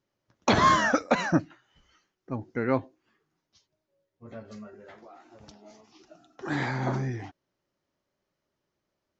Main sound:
cough